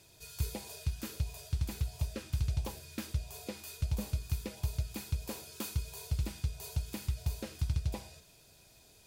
Drum pattern played on e-drums, in the fashion of industrial metal, with double kick